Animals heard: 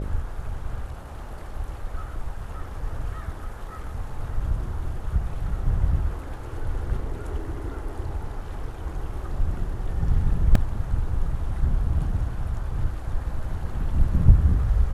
American Crow